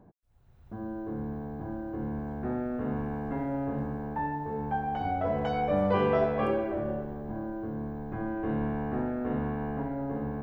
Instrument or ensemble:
solo piano